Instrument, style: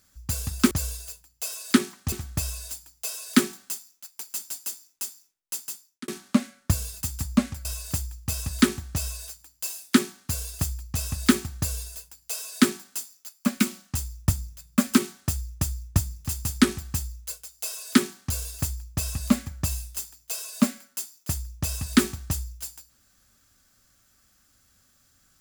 drum kit, hiphop